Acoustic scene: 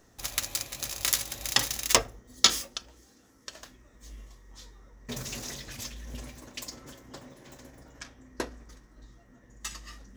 kitchen